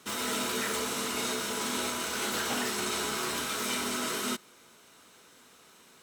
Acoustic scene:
restroom